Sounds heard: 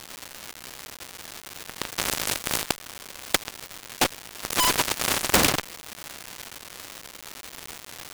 drawer open or close, domestic sounds and home sounds